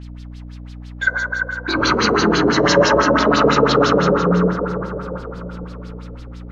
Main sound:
cough